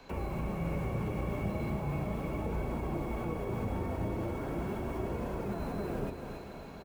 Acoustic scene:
subway station